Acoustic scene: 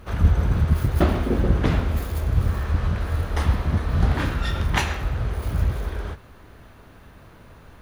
residential area